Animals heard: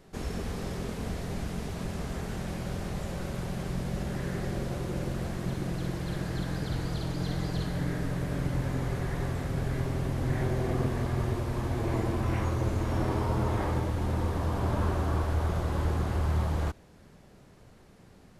Brown Creeper, Ovenbird